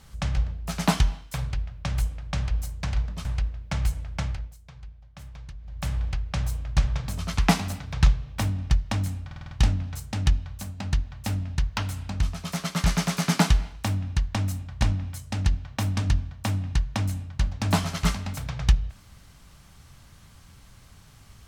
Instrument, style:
drum kit, jazz